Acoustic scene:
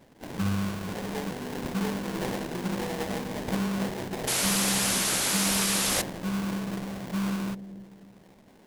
restaurant